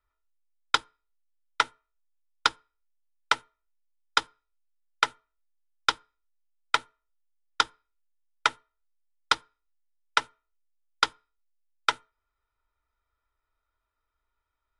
Wittner 70 BPM
Wooden Wittner metronome at 70 BPM, approx 1 minute duration.
70-bpm, tick-tock, wittner-metronome